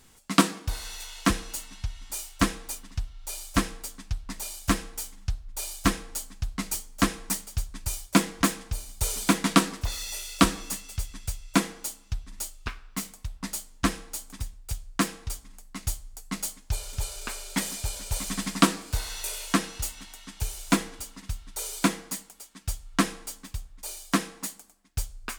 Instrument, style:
drum kit, soul